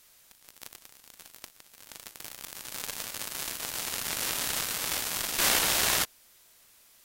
A cheesy AM/FM/TV/CB/WEATHERBAND radio plugged into the dreadful microphone jack on the laptop out on the patio.
interference, radio